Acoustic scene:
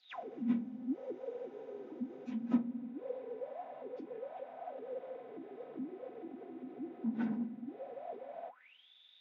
kitchen